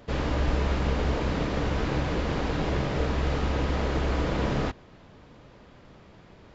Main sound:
fan